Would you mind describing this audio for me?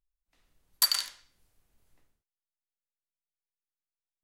dropping a bottle cap on a wooden table
beer, bottle, eating, Panska, wood